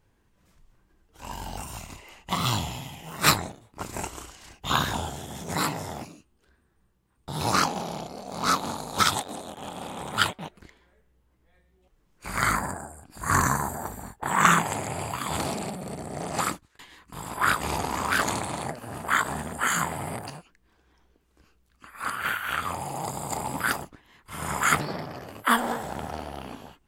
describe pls
Various snarls, screeches howls, growls, ect.
animal, beast, creature, creepy, growl, horror, monster, roar, scary, snarl, terror